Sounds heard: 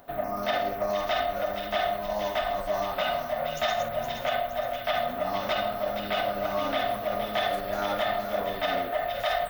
singing, human voice